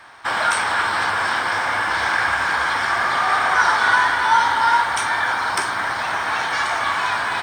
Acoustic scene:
residential area